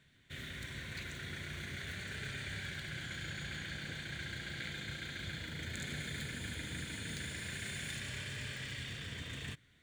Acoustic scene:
residential area